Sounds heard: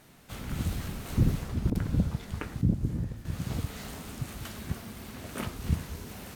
wind, ocean, water